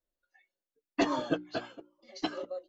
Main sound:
cough